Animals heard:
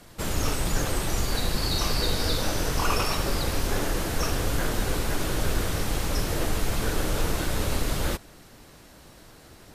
Black-throated Blue Warbler, Blackburnian Warbler